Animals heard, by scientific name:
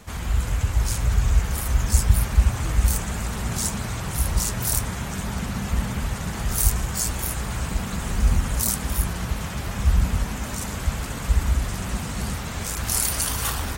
Chorthippus brunneus